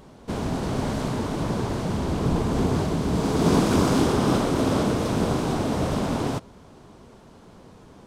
waves breaking and splashing in Dyrholaei Peninsula, near Vik (Vík í Mýrdal, the southernmost village in Iceland). Shure WL183, FEL preamp, Edirol R09 recorder